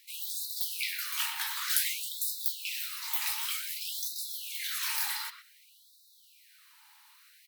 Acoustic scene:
restroom